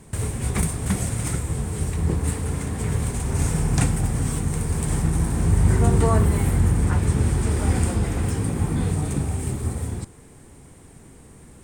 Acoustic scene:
bus